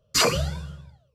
Sounds like a space age weapon - a "blaster". This is an example of DSP.